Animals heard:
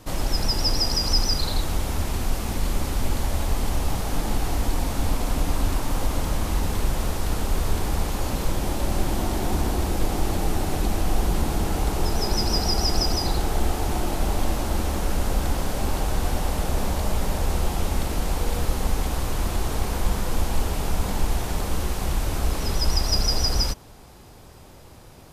Yellow-rumped Warbler